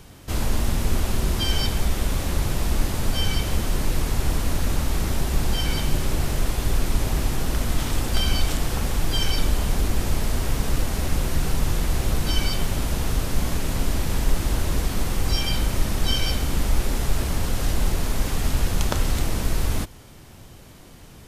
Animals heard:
Blue Jay